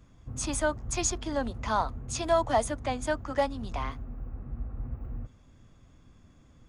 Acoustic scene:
car